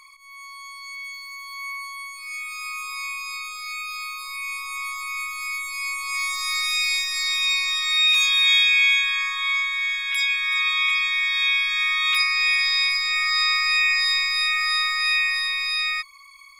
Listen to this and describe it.
FX Athenas Waveform
A synthesized waveform, used as a weapon by a supervillain on Mission: Rejected.